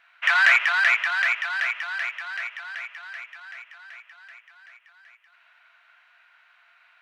the light
chopped up vocal and processed with delay and a touch of distortion
delay, processed, vocal